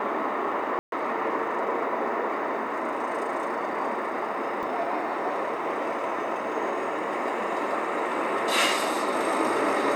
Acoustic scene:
street